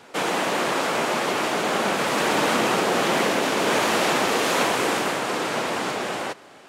sea beating rocks
MONO reccorded with Sennheiser 416